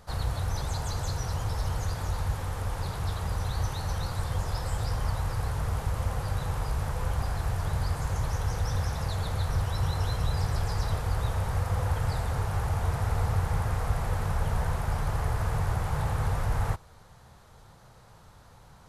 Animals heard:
American Goldfinch